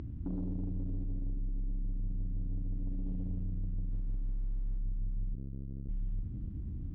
Gong - percussion 14 03
Gong from a collection of various sized gongs
Studio Recording
Rode NT1000
AKG C1000s
Clock Audio C 009E-RF Boundary Microphone
Reaper DAW
clang, drum, gong, iron, chinese, ting, percussive, metal, percussion, steel, metallic, bell, hit